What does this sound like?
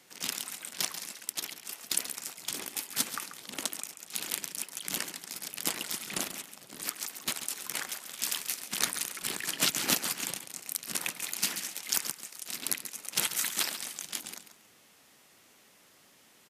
I put some tap water in a ziplock bag was swishing it around in my hand.